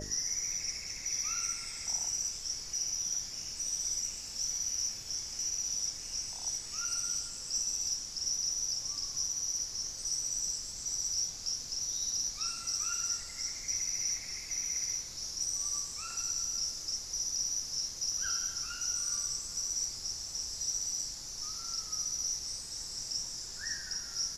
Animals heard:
Buff-breasted Wren, Plumbeous Antbird, Screaming Piha, White-throated Toucan